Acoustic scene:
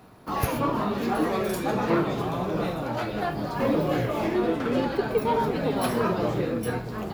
restaurant